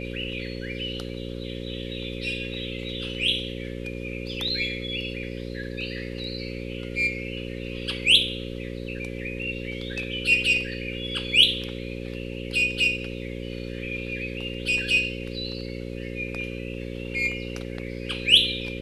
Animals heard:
Hawaii Amakihi, Iiwi, Red-billed Leiothrix